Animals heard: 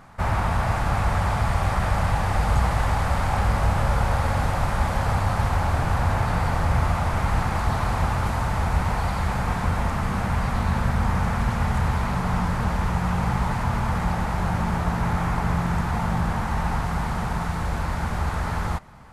American Goldfinch